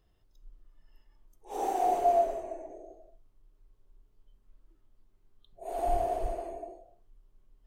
blowing smoke 3
The sound of slowly exhaling smoke or blowing on hot food.
blow, blowing, exhale, exhaling, smoke